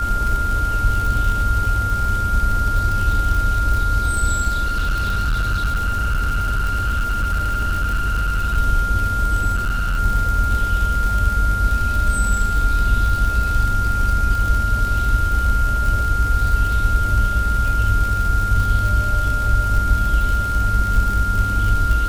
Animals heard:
Hermit Thrush, Ovenbird, Red-eyed Vireo